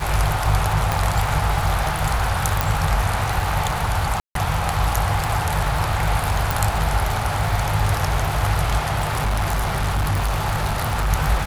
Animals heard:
Black-capped Chickadee